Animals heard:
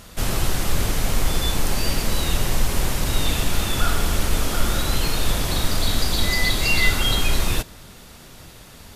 American Crow, Blue Jay, Eastern Wood pewee, Hermit Thrush, Ovenbird